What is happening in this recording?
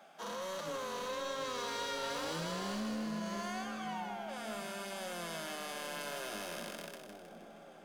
container hinge 02
Hinge of a large shipping container